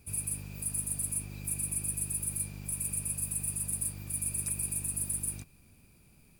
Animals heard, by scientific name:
Eugryllodes pipiens